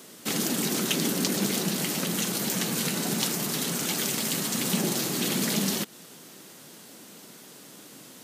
Thunder lighting creeking door and rain splashing recorded on an iphone 4